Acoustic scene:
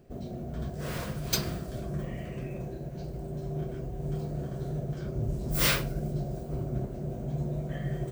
elevator